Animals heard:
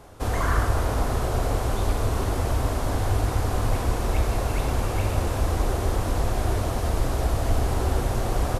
Northern Cardinal, Red-bellied Woodpecker